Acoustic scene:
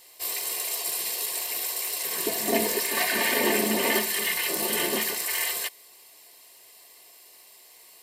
restroom